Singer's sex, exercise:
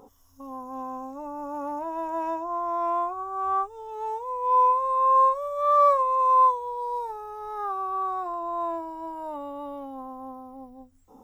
male, scales